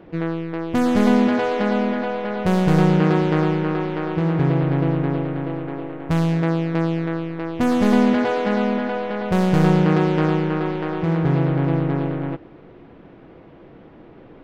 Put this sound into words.
Absolute Synth
A few chords put together using an arppegiator and change in velocity.
arppegiator, delay, synth, techno, trance